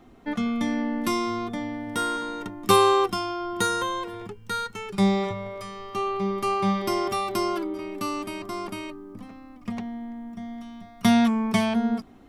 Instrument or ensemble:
acoustic guitar